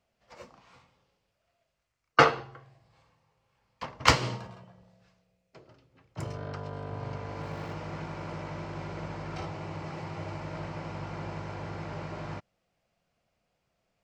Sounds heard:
cutlery dishes, microwave